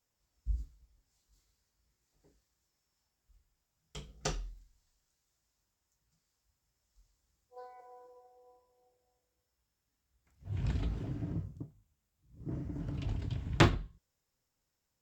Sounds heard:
door open close, footsteps, phone ringing, wardrobe drawer open close